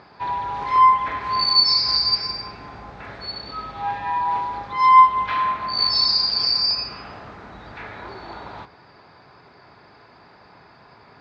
A recording of a metal windmill. You can hear the resonant sounds of a metal pole slowly going up and down, lightly rubbing on a metallic disc, changing in tempo, pitch and volume with the slight breeze that was powering the windmill.
I attached stereo microphones to the metallic structure for this recording. It is unprocessed. Recorded with a Zoom H2N